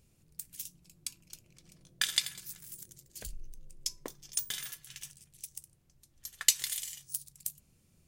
Coins in Bank
Putting several coins into a piggy bank. Hearing coins jingle
coins, coins-in-piggy-bank, placing